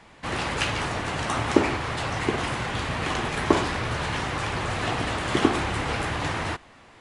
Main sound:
drip